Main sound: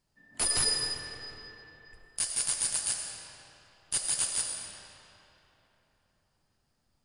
bicycle